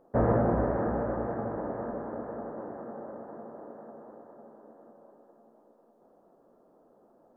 A strange fx 02
A strange fx, almost like a robot or a machine.
Echo, Robot, Strange, Fx, Machine, Effect